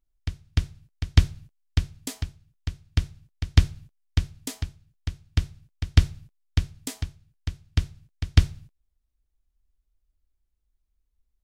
Simple drum loop, with a gentle version of the on the one funk beat. Uses the Reason brush kit. Generated in Reason 2.5.